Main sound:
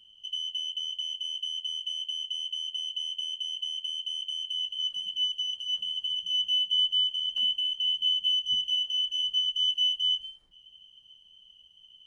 fire alarm